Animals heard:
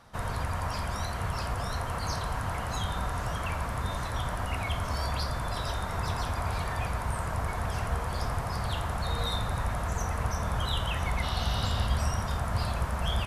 American Robin, Gray Catbird, Red-winged Blackbird